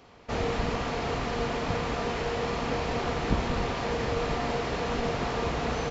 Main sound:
fan